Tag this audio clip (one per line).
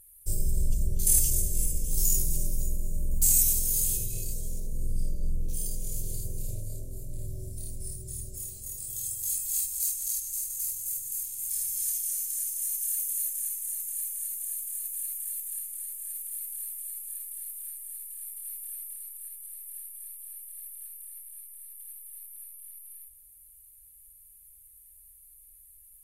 Soundscape
glitchy
stretch
scary
eerie
glitch
horror
glass